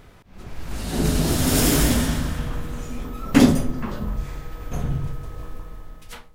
An elevator closing its doors. Recorded with Zoom H4 and edited with Audacity.